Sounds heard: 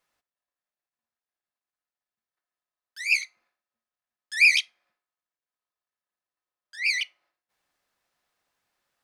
bird vocalization and bird call and bird song, bird, wild animals, animal